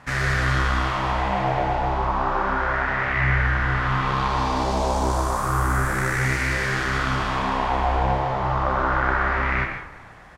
Riser 5 Flicker
Basic opening pad for a song. 150 bpm
synth, distortion